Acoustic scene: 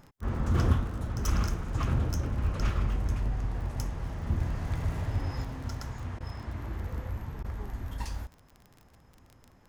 bus